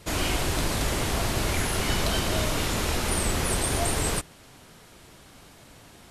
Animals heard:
Chestnut-capped Brushfinch